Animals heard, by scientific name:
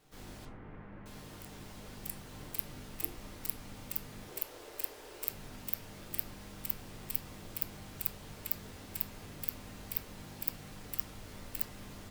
Antaxius spinibrachius